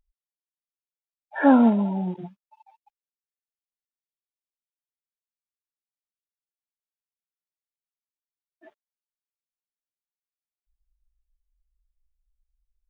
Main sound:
sigh